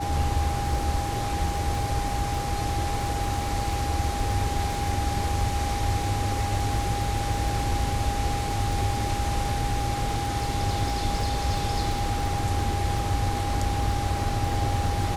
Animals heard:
Ovenbird, unidentified bird